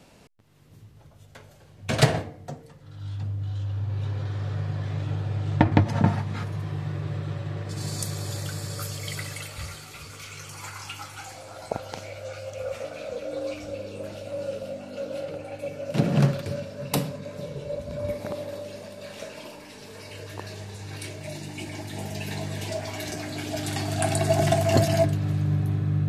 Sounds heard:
microwave, running water